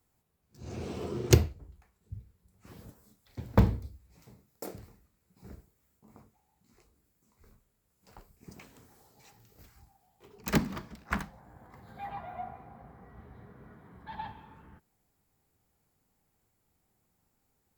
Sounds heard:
footsteps, wardrobe drawer open close, window open close